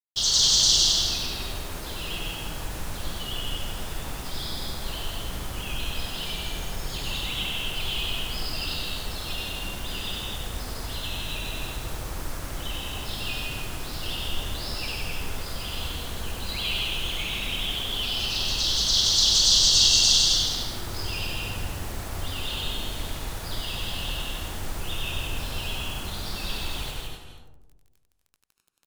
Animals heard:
Black-throated Green Warbler, Ovenbird, Red-eyed Vireo, Scarlet Tanager